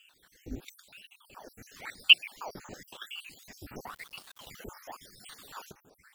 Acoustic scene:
kitchen